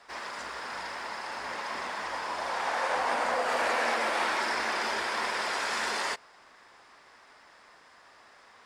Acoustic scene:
street